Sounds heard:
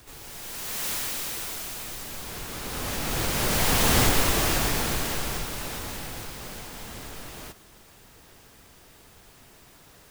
waves and surf, ocean, water